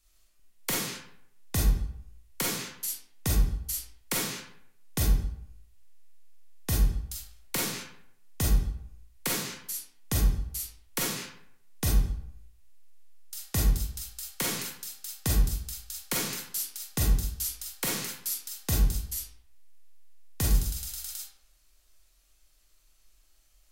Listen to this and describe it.
140 BPM Basic Dubstep Drum Beat
This is a basic dubstep beat. It was done in Reason 7. It is useful in that it shows you a good way to construct a beat. It consists of four 4-bar measures, each progressing from the previous. In this way, you can see how to write a good beat, by starting off simple and building from there. Traditional dubstep drums are very spare and sporadic with the use of symbols. I never liked drum beats until I heard dubstep !
Dubstep-Drums, 140, Drum-Groove, Drum-Beat, Drums